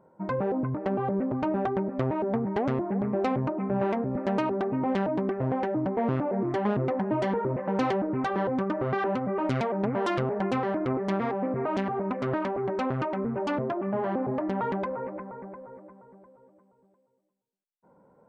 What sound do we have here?
Semi-generative analog synth sequence (with delay) in random keys.
One of a set (a - h)
Matriarch self-patched & sequenced by Noodlebox
minimal post-processing in Live
trance, 132bpm, melody, stereo, loop, sequence, modular, psychedelic, synthesizer, arp, synth, electronic, techno